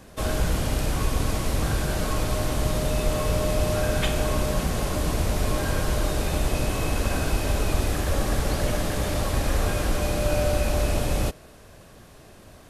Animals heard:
unidentified bird